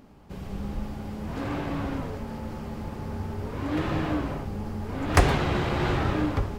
wind bura
Mono recording of strong wind, captured from the inside of the old house. You can hear occasional cracklings of the door and cicada concert outside. Recorded with DPA-4017 -> SD-552.
bura, croatia, DPA-4017, howling, interior, old-door, SD-552, sepurine, strong-wind, wind